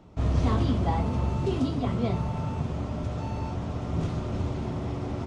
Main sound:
bus